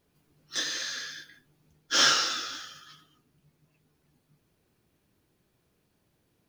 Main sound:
sigh